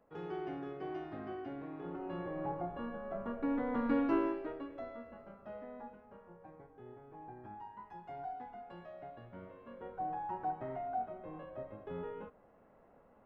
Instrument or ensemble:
solo piano